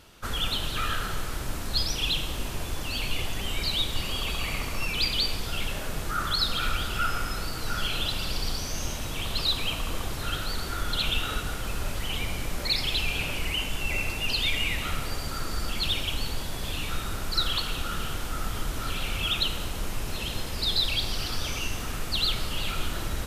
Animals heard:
American Crow, Black-throated Blue Warbler, Black-throated Green Warbler, Eastern Wood pewee, Red-eyed Vireo, Rose-breasted Grosbeak, Song Sparrow